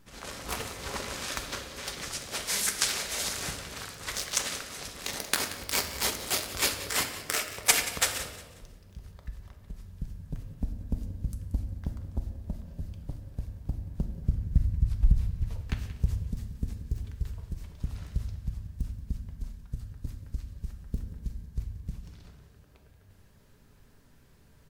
Sound for tear apart the clothes
apart, broke, clothes, field, record, recording, scratch, tear, vetement